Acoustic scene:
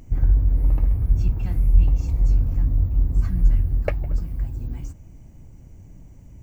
car